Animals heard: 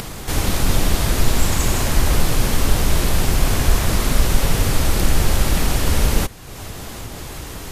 Blackburnian Warbler